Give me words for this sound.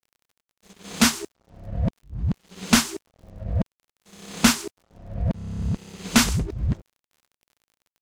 Reverse snare percussion loop
8-bit, awesome, game, hit, loops, music, sample, synth, synthesizer, video